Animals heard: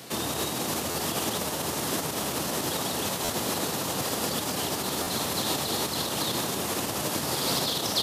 Eastern Wood pewee, Ovenbird